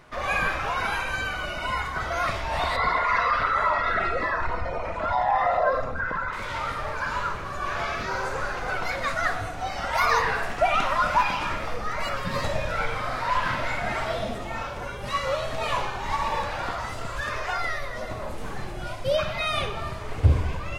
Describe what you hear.
Elementary school playground at recess; lots of happy shrieks. Louder and screamier in first half, quieter in second. Recorded with Microtrack recorder.
children, exterior, joy, kids, outdoors, play, playground, shrieks, yells